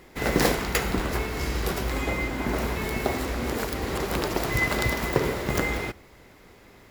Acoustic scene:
subway station